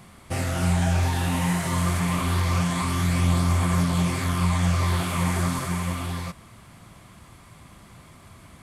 SemiQ leads 2.
This sound belongs to a mini pack sounds could be used for rave or nuerofunk genres
editing, element, sampling, sounds, vsts, wave